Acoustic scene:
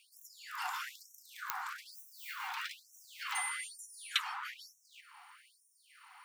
car